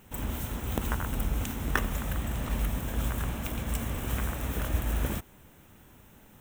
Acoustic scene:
street